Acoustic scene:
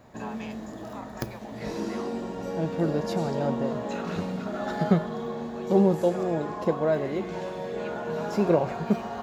cafe